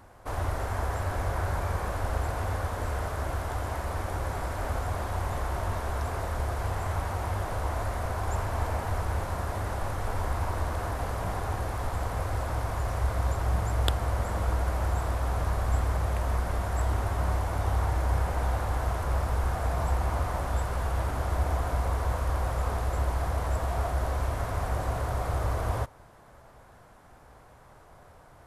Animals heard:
Tufted Titmouse